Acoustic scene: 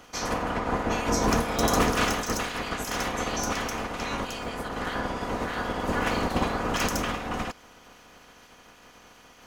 bus